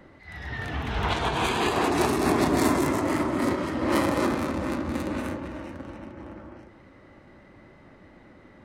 Celebrations took place in İzmit yesterday (on 25 June) on the 101st anniversary of its liberation during our war of independence against occupying forces. I recorded this fighter jet during its flight with TW Recorder on my iPhone SE 2nd Generation and then extracted some sections where not much except the plane itself was heard.